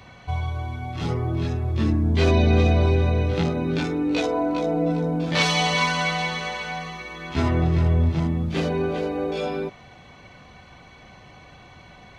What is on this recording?
Harmonic Floating 5ths
Processed harmonics with floating 5ths. Recorded with a Fender (American made) Stratocaster with noiseless pickups, through a DigiTech GSP2101 Pro Artist tube processor.